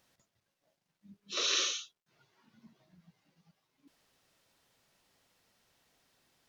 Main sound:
sniff